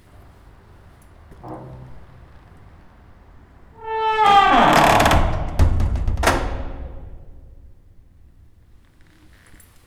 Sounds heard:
keys jangling, domestic sounds and home sounds